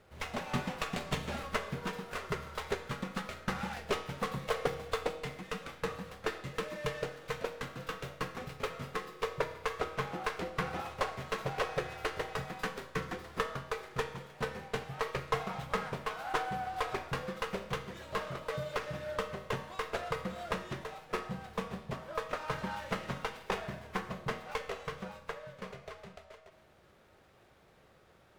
Samba on the beach
A group of three or four young people on the beach of Itaparica, Bahia, Brazil, trying to get some money from the tourists by drumming and singing a type of samba from Bahia, so-called samba duro. Binaural OKM, Sony Datrecorder.
beach, brazil, drums, field-recording, people, seaside